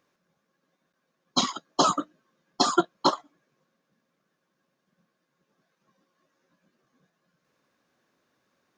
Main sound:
cough